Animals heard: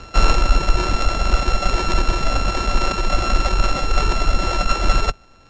Canada Goose